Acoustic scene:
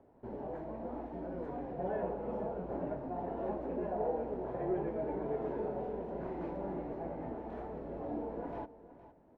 subway station